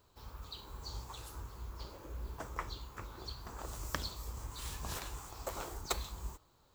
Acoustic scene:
park